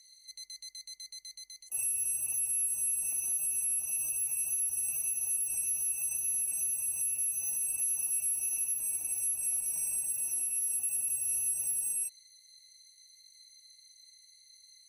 CasioLC-DM-550
Testing sound recorded by Olympus DM-550 with Low sensitive microphone
low, recording, alarm, clock, sample, compresion, olympus, DM-550